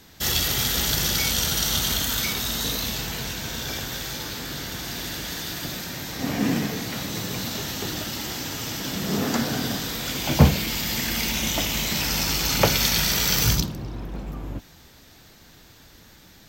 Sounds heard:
cutlery dishes, running water, wardrobe drawer open close